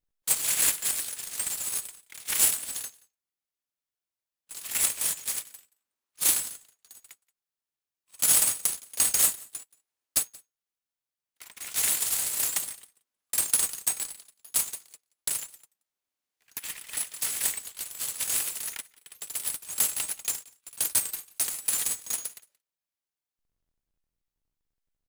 bullet cases
Lots of bullet shells
bullet, case, gun, shell, weapon